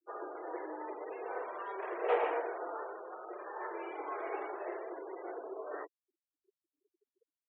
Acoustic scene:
cafe